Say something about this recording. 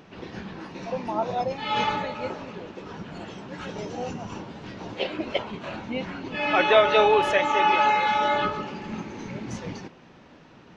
train sound with crowd
took this sound from a Railway Crossing Junction using a mobile phone
crowd, field-recording, people, train